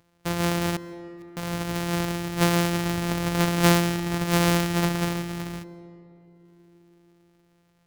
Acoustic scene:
crowded indoor